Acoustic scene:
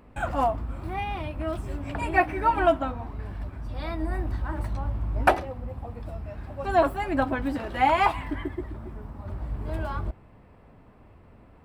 park